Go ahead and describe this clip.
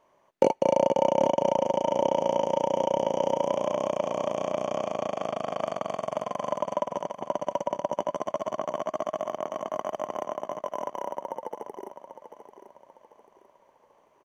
Voice Horror
Horror, stress, Voice